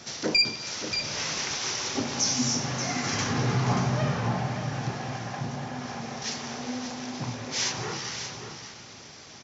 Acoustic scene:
elevator